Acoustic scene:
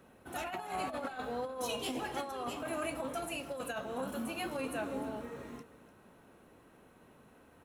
cafe